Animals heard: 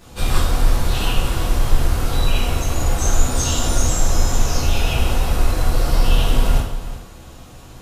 Blackburnian Warbler, Hermit Thrush, Northern Parula, Red-eyed Vireo